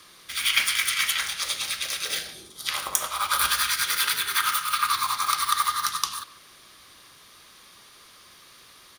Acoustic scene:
restroom